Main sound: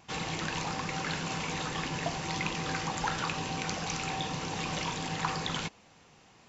pump